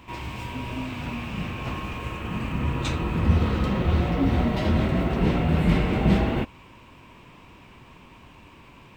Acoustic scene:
subway